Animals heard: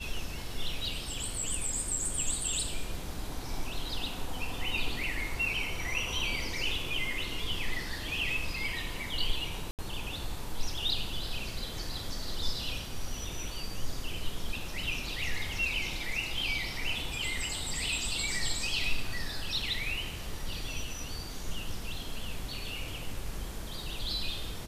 Black-and-white Warbler, Black-throated Green Warbler, Eastern Wood pewee, Ovenbird, Red-eyed Vireo, Rose-breasted Grosbeak